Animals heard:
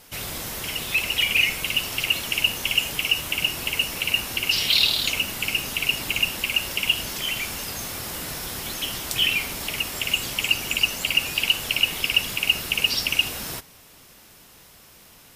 Common Bulbul, Yellow-breasted Apalis